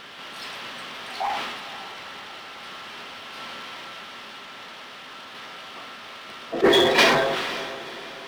use the restroom
Using the restroom